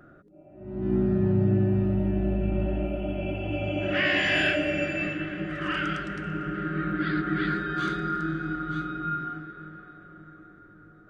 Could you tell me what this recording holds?
ab hauntedharbour atmos
intro to the haunted harbour layered with crow effect
ambient, atmospheres, drone, evolving, experimental, freaky, horror, pad, sound, soundscape